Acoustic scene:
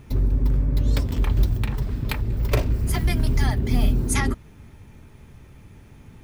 car